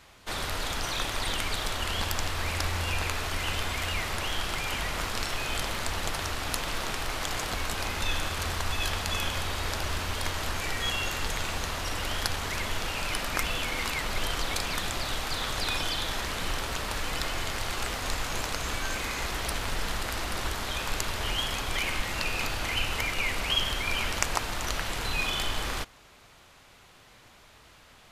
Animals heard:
Black-and-white Warbler, Blue Jay, Ovenbird, Rose-breasted Grosbeak, Wood Thrush